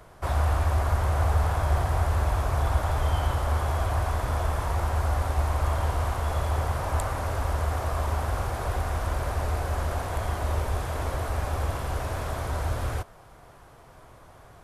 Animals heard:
Blue Jay